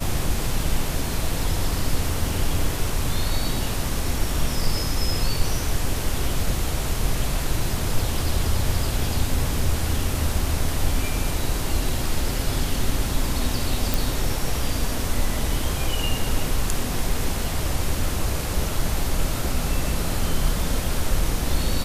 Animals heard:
Black-throated Green Warbler, Hermit Thrush, Ovenbird